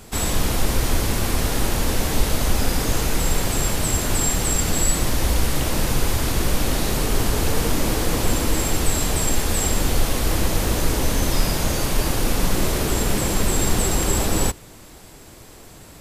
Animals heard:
Black-throated Green Warbler, Golden-crowned Kinglet